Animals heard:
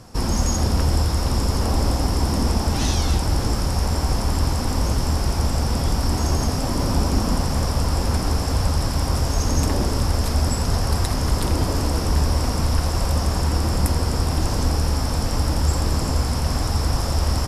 Black-capped Chickadee, Gray Catbird